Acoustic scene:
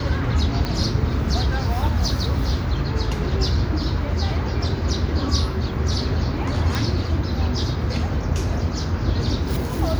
park